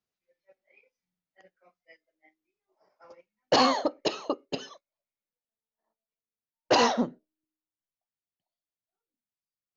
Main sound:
cough